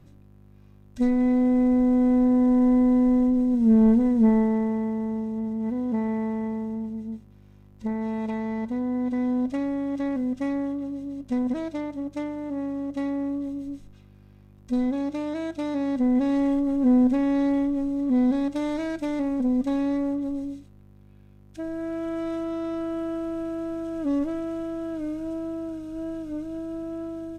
Teak saxophone sounds like Duduk
Ethnic teak wooden saxophone. Sounds like Duduk.
ethno, sax, bamboo, Duduk, saxophone, wooden